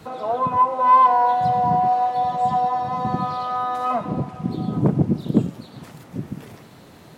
Canto 4 rezo Mohaidin
sings the muezzin from the Minaret of the mosque
islam, call-to-prayer, arab, muslim, mosque, muezzin, morocco, prayer